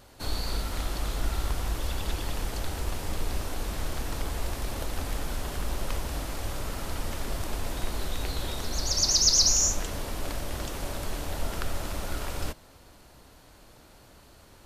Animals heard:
American Crow, American Robin, Black-throated Blue Warbler, Ovenbird